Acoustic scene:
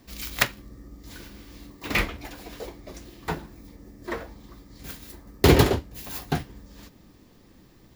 kitchen